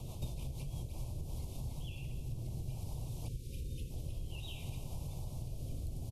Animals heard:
Great Crested Flycatcher, Yellow-throated Vireo